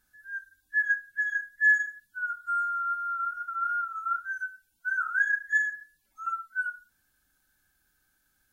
African Grey singing a melody
african, grey, melody